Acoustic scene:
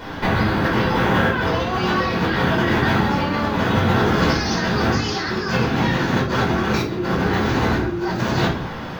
residential area